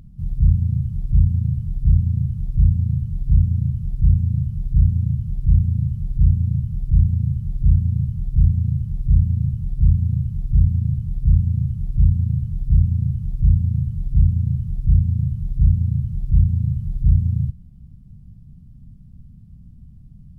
Loop DoomBeat
I had a strange microphone rumble in my recording and I turned it into a loop beat that, I feel, suggests some menacing doom.
loop, thriller, rhythm, beat, scary, microphone, doom